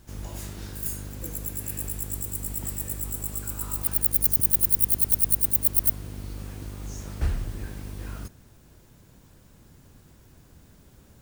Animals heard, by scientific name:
Pholidoptera stankoi